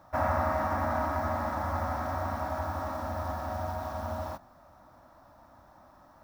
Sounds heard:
gong, percussion, musical instrument, music